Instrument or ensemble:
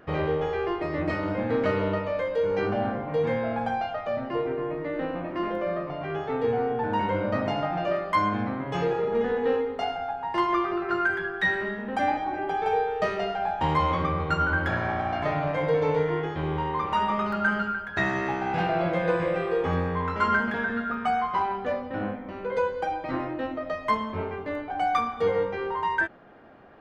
solo piano